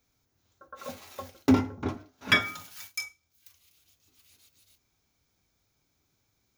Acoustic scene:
kitchen